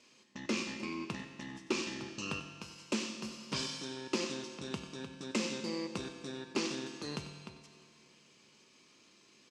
recorded from my yamaha psr... i was bored and, this is the result... for some reason it reminded me of super nintendo... lol
video-game, sounds, groove, i-was-bored, game, sound, boredom, slap-bass